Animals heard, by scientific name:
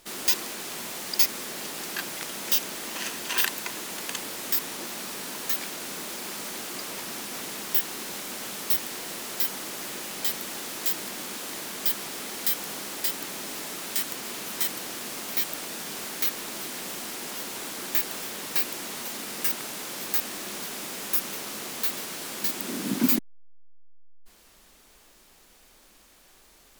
Isophya pyrenaea